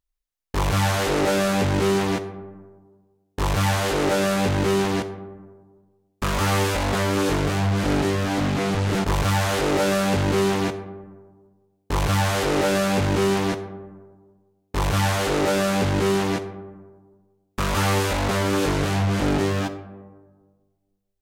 Ani MooG Synthy 169
Synthline created with the AniMoog Anisotropic Synth
Drum-and-Bass, Dubstep, Electro